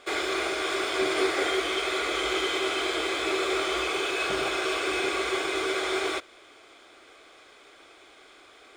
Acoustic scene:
subway